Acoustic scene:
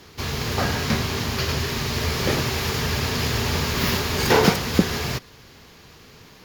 kitchen